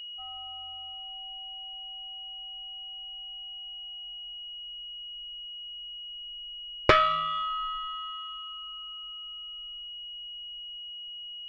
Metallic tray hits 2
Hitting another metallic tray several times. A more sturdy/dry sound with less hang time. The sound is reminiscent of a thick bell or gong.
Mic: Schoeps C-MIT 5
gongs, clangs, dry, metallic